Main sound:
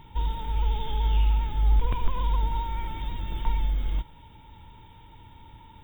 mosquito